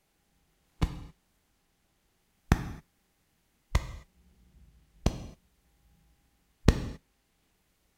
Various sounds created by hitting a pillow. I used it for soccer kicks. Recorded with a Zoom H2n Handy Recorder.
soccer, hit, kick, impact, ball, football, various